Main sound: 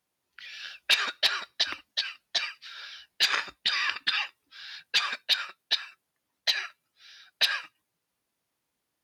cough